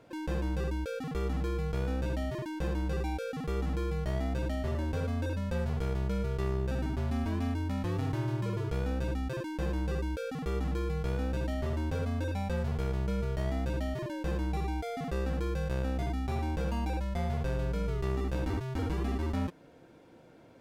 Chiptune Loop Episode 04
Useful for 2d pixel games.
Thank you for the effort.
cool, original, melody, beepbox, old, tune, school, sample, 8bit, loop, sound, music, retro, effect, computer, Chiptune